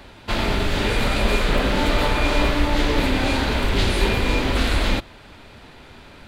Tottenham Hale - PC World
ambiance, ambience, ambient, atmosphere, background-sound, city, field-recording, general-noise, london, soundscape